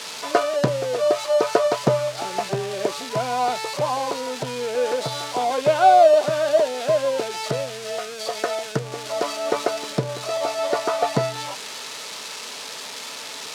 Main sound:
violin